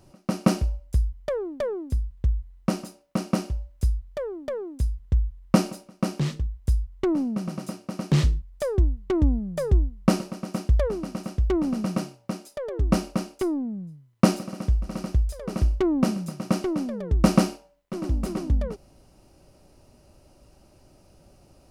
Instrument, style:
drum kit, jazz